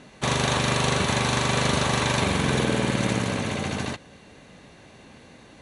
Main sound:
lawn mower